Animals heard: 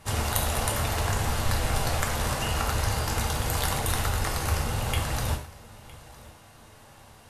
Veery